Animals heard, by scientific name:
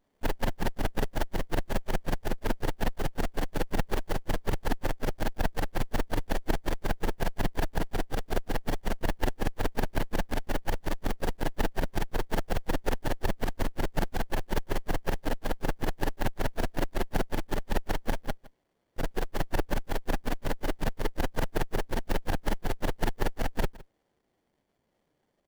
Sepiana sepium